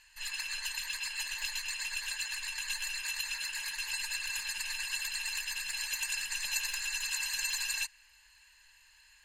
Spinning 3 inch diameter x 1/8 inch thick aluminum disc on a ceramic plate. Recorded in mono with an Edirol R44 recorder and a Shure SM81 microphone.